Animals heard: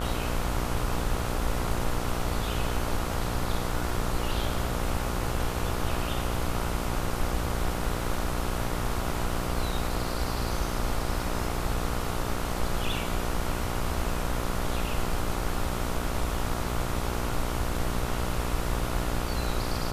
Black-throated Blue Warbler, Red-eyed Vireo